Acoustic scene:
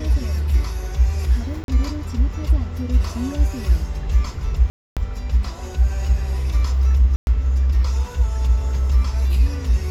car